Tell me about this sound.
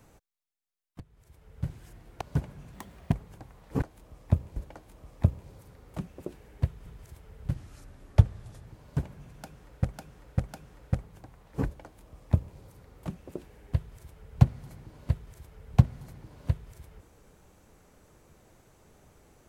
Footstep Loop
Sound Record in a church natural reverb,
by, Phil, walking, Victor, feet, foot, steps, wood, Pirooz